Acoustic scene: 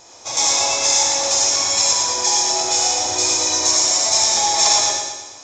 car